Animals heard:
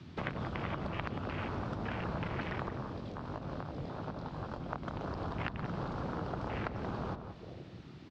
Veery